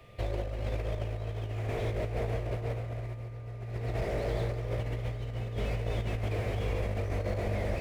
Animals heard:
Common Yellowthroat, Gray Catbird, Veery, Yellow Warbler